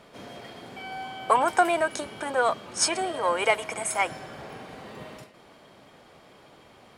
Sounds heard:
subway and metro and underground, human voice, rail transport, vehicle